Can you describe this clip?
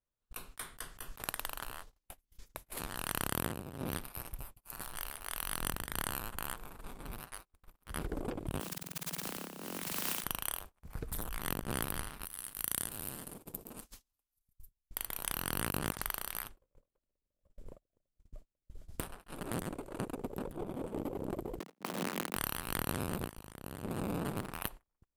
Table tennis ball rolling on a stone bathroom floor and inside a bathtub.